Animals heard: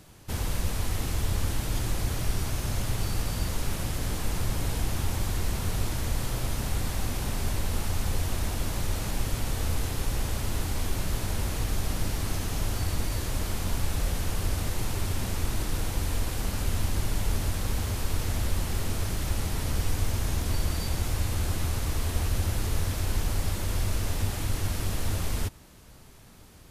Black-throated Green Warbler